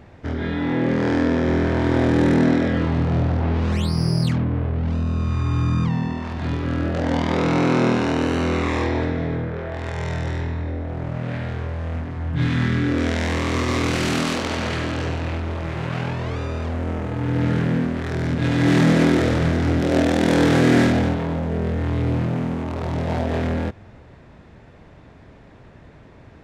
Terror/Psycho Stereo Ambiance
ambiance, ambient, anxious, atmos, atmosphere, background, creepy, disturbing, fear, haunted, psycho, scary, sinister, soundscape, spooky, terrifying, terror, thrill, unsetteling